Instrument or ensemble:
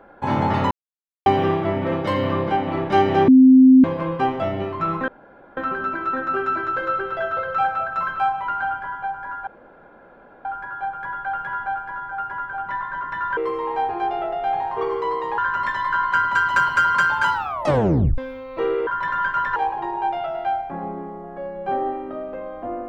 solo piano